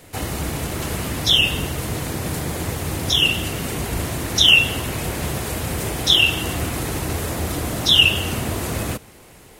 This Carolina Wren was braving a very cold, gusting cold front in early January. Recording made in a small midwestern town using my Zoom H4-N recorder and its own internal microphones set at a record volume of 80.
**Note that since there were some strong north winds, you will hear the wind/roar in the background, but this Wren just seemed oblivious to it.
Thryothorus-ludovicianus, field-recording, forest, woods, birdsong, nature